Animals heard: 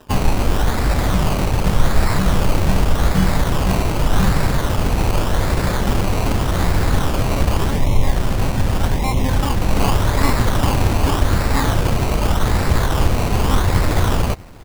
Egyptian Goose